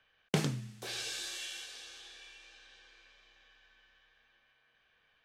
Classic comedy rim shot, made in Garageband